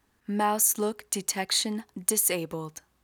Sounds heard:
female speech and woman speaking, speech, human voice